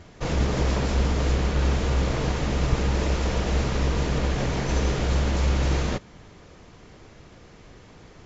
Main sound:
fan